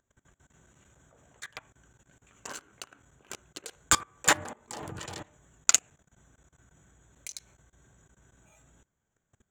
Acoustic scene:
kitchen